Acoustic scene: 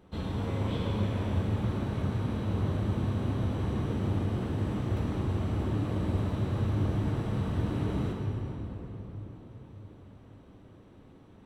subway station